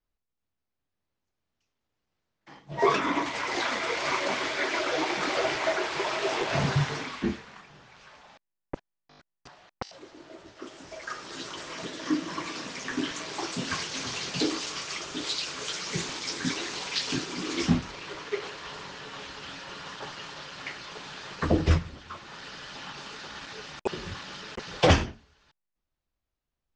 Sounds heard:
toilet flushing